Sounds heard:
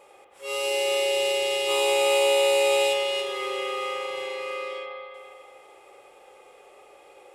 harmonica, musical instrument, music